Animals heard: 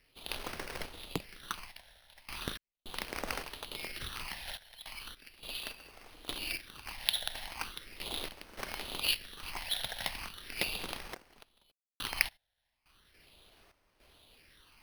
Iiwi, Omao